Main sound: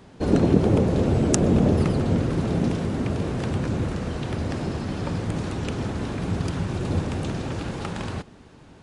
rain